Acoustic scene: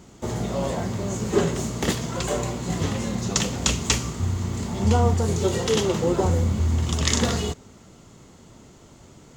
cafe